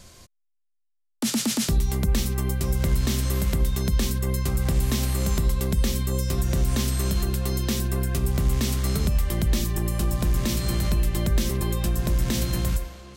Goal in Space
GOAL!! Well, that just happened. As I got inspired by the video-game "Rocket League" there was one map called "ARCtagon" that had some great jingles when a team scored. From this perspective I tried to create a similar track with some variations, and yes you can still use it for that wonderful Goal-moment. Go ahead and try it :)
Made using FL Studio and various reFX Nexus synths
130-bpm, arctagon, beat, drum, drums, goal, groovy, league, rocket, space, victory